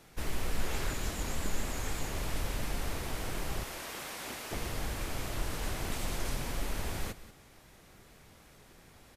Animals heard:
Black-and-white Warbler